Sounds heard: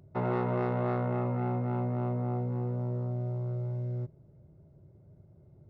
guitar, plucked string instrument, musical instrument, music